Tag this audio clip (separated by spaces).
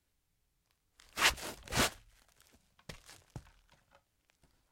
Dirt Scrape Feet